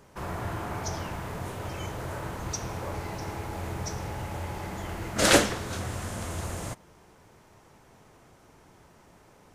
Sunny afternoon
Back porch in Moncks Corner, SC
Carolina, South, afternoon, airplane, ambient, birds, dog